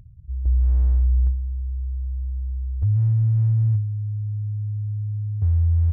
Still using the VST Tracker by MDA of Smartelectronix to provide a sub-oscillator to add to the monotron sound.
This clip is actually the sub-oscillator on its own (no monotron sound)
It should be a perfect sine, but since the pitche tracking is not perfect, and I was playing with the parameters on the monotron, there is likely to be some distortion and it will not be a pure sine.